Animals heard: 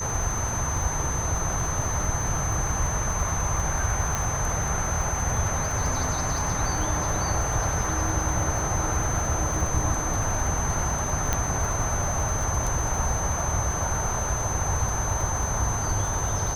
American Goldfinch